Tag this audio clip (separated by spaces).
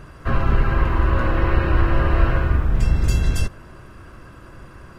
freight audio-technica locomotive airhorn railroad jecklin field-recording diesel helicopter train horn